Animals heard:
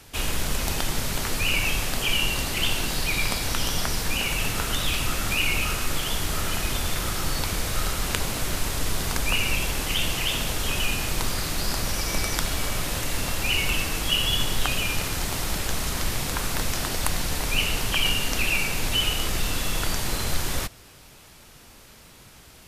American Crow, American Robin, Black-throated Blue Warbler, Hermit Thrush